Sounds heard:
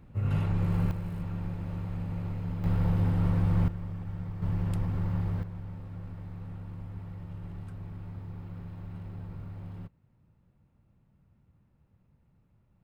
microwave oven, domestic sounds and home sounds